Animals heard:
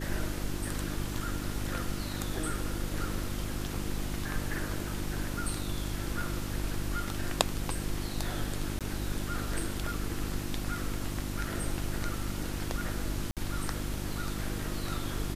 American Crow, Red-winged Blackbird